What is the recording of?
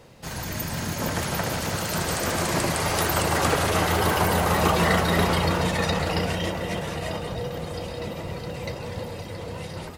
Model A Fords
Model A Ford sounds as they drive. Grinding gears and ooga horns